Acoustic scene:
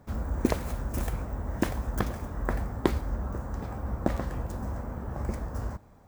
park